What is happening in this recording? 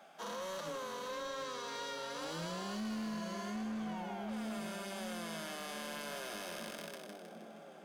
container hinge 02
Hinge of a large shipping container